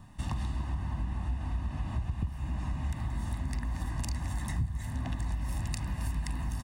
dog licking a person
lick, dog, pet, animal